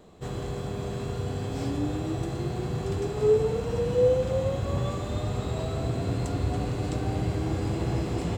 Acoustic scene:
subway